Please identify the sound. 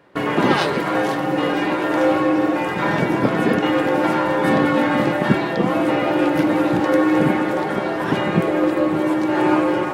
Notre Dame Bells, Paris
Notre-Dame, Paris, church, cathedral, bells, field-recording